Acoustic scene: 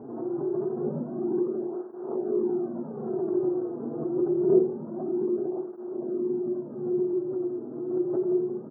subway